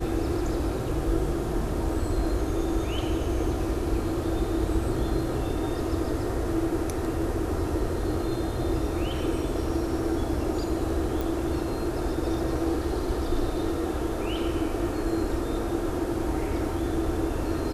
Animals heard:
Black-capped Chickadee, Great Crested Flycatcher